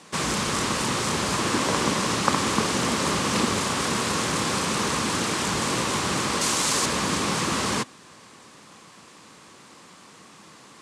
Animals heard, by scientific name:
Chorthippus apricarius